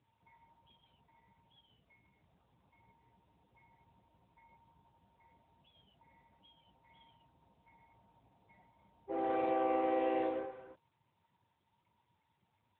Diesel Locomotive approaches slowly, Air Horn and bells along with
engine sounds. This sample pack is numbered chronologically as edited
from the original recording: Engine approaches from left with recording
#1 and exits to the right with recording #5. Recordings are of a Diesel
locomotive approaching and mating with the rear of a freight train
outside of a wherehouse in Austin, Tx. Rode NT4 mic into Sound Devices MixPre, recorded at 16bit 44.1 with Sony Hi-Md. Edited In Cubase.